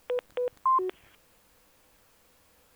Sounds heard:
telephone, alarm